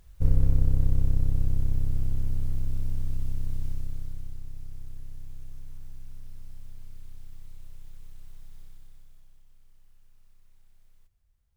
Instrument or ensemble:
fm piano